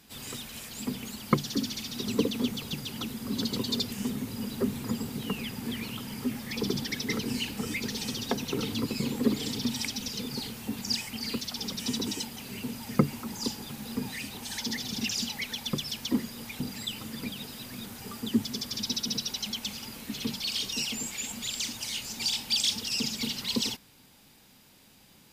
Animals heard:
Mariqua Sunbird, Red-cheeked Cordonbleu, Scarlet-chested Sunbird, White-browed Sparrow-Weaver